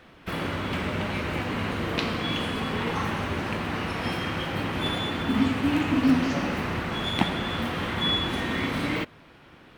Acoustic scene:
subway station